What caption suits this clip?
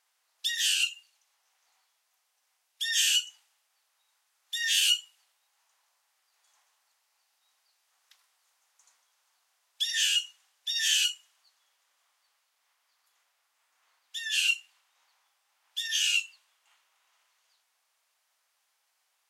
Blue Jay 2 - Grand Pre - Wolfville NS
Blue-Jay, nature